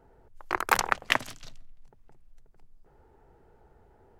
Stein Aufschlag mit langem Decay 08
Recorded originally in M-S at the lake of "Kloental", Switzerland. Stones of various sizes, sliding, falling or bouncing on rocks. Dry sound, no ambient noise.
debris, sliding, fall, nature, movement, close-miking, stone, boulders, hit, bouncing